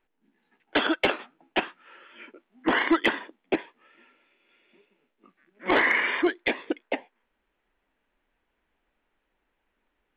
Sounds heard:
cough, respiratory sounds